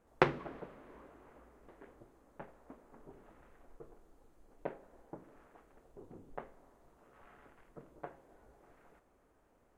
Distant Fireworks, recorded with a Zoom H1.